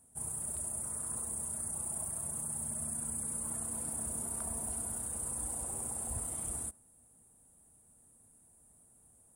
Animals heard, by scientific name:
Okanagana canescens